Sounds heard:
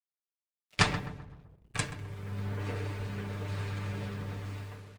engine